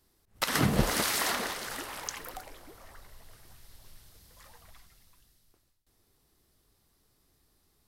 Splash, Jumping, B
Raw audio of someone jumping into a swimming pool.
An example of how you might credit is by putting this in the description/credits:
The sound was recorded using a "H1 Zoom recorder" on 28th July 2016.
jump, jumping, pool